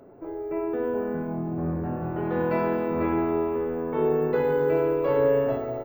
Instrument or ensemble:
solo piano